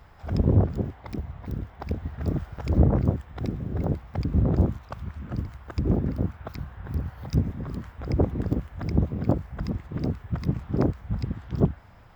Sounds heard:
footsteps